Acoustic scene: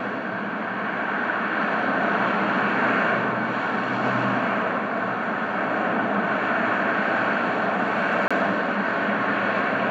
street